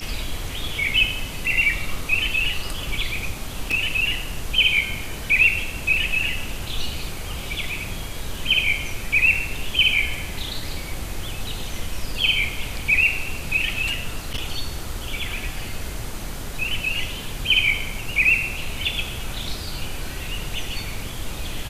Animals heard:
American Robin, Red-eyed Vireo